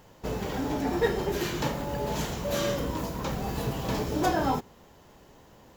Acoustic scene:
restaurant